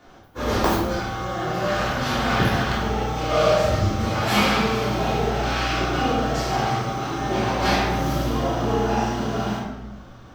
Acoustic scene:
crowded indoor